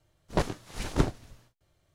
Opening a canvas tent, (no zipper).